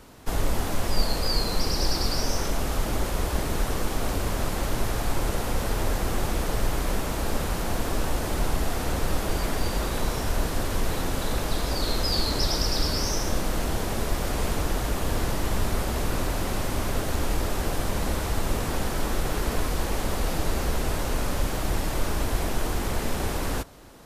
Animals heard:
Black-throated Blue Warbler, Black-throated Green Warbler, Ovenbird